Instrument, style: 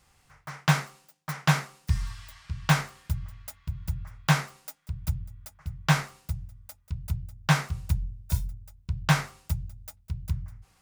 drum kit, hiphop